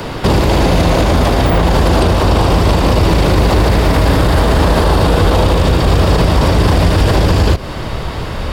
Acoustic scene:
street